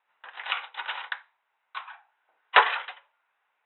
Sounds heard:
cutlery dishes